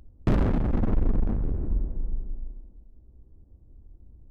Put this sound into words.
Explosions created using Adobe Audition
big, explosion, noise